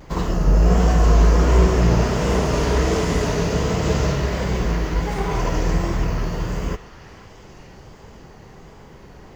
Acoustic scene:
residential area